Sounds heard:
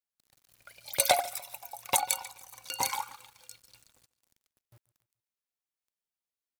liquid